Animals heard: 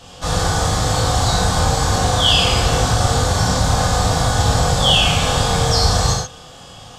Gray Catbird, Veery